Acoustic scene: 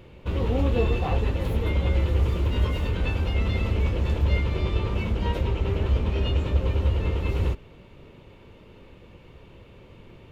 bus